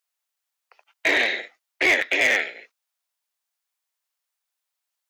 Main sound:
throat clearing